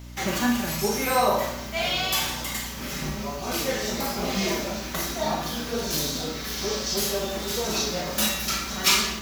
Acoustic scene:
restaurant